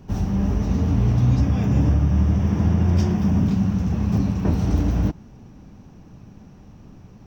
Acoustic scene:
bus